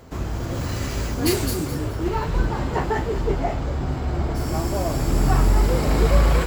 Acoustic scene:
street